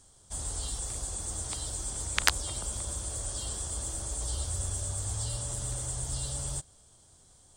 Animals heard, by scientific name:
Neotibicen latifasciatus